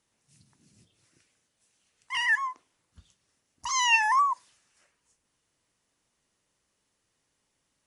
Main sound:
cat meow